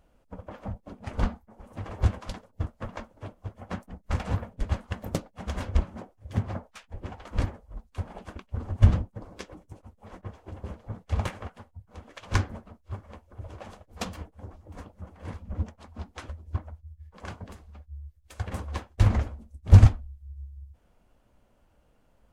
RAH Flapping Fabric 2
Recording #2 of my own shirt flapped, snapped, whipped, waved etc. If you pitch-shift this down (or slow it down) it can sound (IMO) indistinguishable from, say, a large flag or large sail being pulled and snapped in the wind.
This had recording noise removed, and silences auto-trimmed, with auto-regions from that trimming generated and saved in the file (handy for selecting a sound region easily or exporting regions as a lot of separate sounds).